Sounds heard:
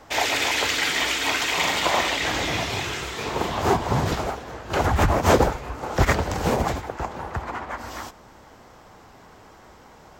toilet flushing